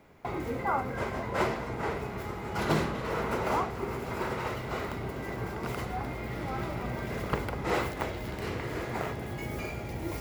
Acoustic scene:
crowded indoor